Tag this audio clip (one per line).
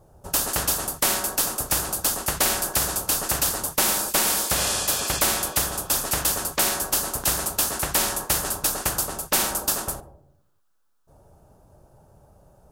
beat
drum
loop
remix
roseanna
toto